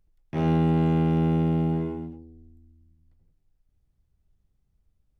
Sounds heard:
bowed string instrument, musical instrument, music